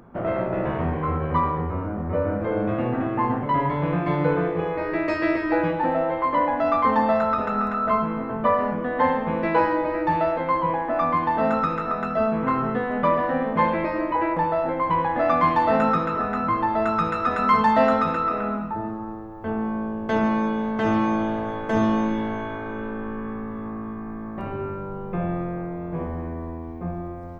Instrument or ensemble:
solo piano